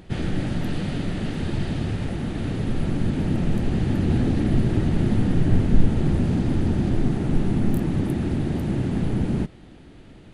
Lires, wind and seawaves
8/8/2011 - Tenth day
This is the last recording of the pack. On the way from Fisterra to Muxía we stopped in a very little town called Lires. This recording was done in the beach at sunset time. There was almost no-one there (although some voices can be heard in the background). It captures the calm in the beach with the sea-waves, the wind and the water.
This recording was made with a Zoom H4n. There are some problems with the windscreen. Actually, i had to discard a big part of the recording because of that...It was very windy and very hard to get a nice recording of the ambience.